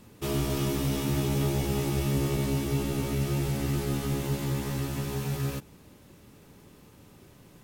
Image Sonification 008
Image exported to Raw format with the Photoshop application, imported to audacity which has been modified.
audacity, audification, effect, hard-sync, image-sound, raw